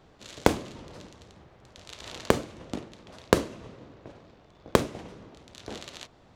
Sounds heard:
fireworks, explosion